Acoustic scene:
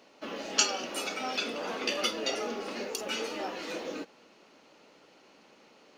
restaurant